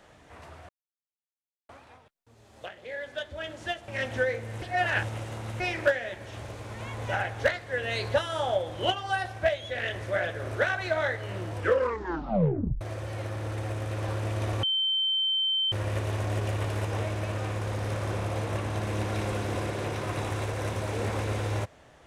County Fair Tractor Pull
Tractor Pull competition recorded at the Columbia County Fair, upstate New York, USA
Large, loud and colorful customized tractors compete by pulling heavy sleds across a field. Longest distance wins.
mini-disc